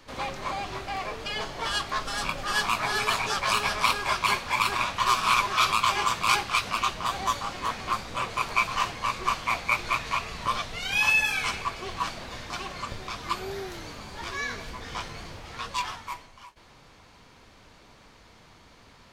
Flamenco de Cuba 01
Calls of a small group of American Flamingo (Flamenco de Cuba, scientific name: Phoenicopterus ruber) and ambient sounds of the zoo.
animals, Barcelona, Birds, field-recording, Flamenco, Spain, Zoo, ZooSonor